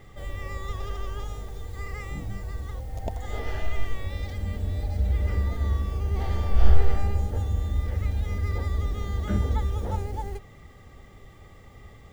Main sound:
mosquito